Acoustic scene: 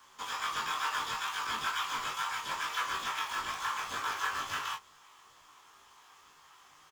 restroom